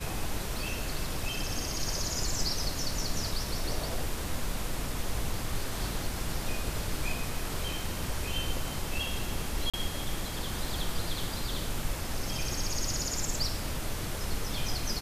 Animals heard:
American Robin, Nashville Warbler, Northern Parula, Ovenbird